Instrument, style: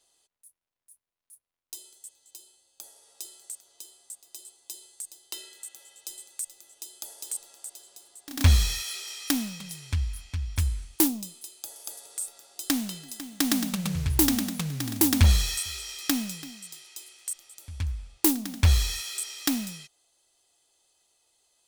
drum kit, pop